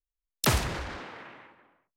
Layered sounds together from synth, shotgun, gun echo sample, kick drum, white noise and other textures to form a scifi weapon.
Processed with Multiband compression, eq, amp distortion, parallel compression.
Made in Bitwig.
trek, gun, science, fiction, bladerunner, laser, blaster, war, futuristic, weapon, scifi, space, sci-fi, star, wars